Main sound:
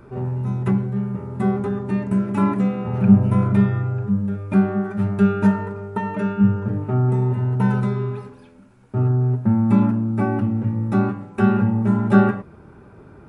guitar